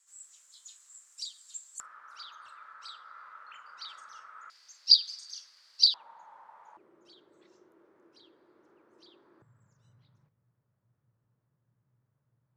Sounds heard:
chirp and tweet, bird vocalization and bird call and bird song, bird, wild animals, animal